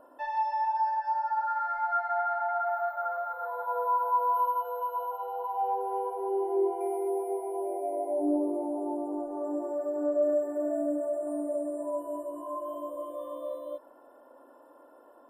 mystery riddle sacrament
mystery, riddle, sacrament